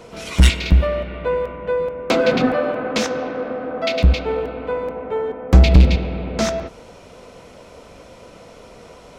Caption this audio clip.
A sinister drill loop, heavy on reverb, in C# minor, featuring drums, stretched 808s and piano. I'd love to hear someone rap over this - if you use it in your own music, please leave a link in these comments.
beat, drill, loop, piano, ukdrill